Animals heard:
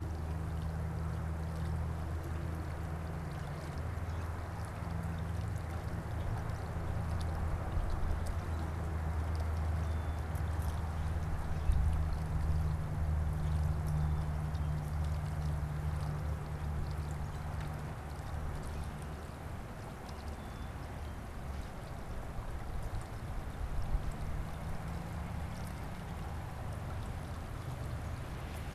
Black-capped Chickadee